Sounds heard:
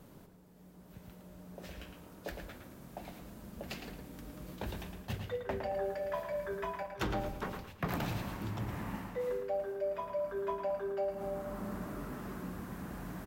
footsteps, phone ringing, window open close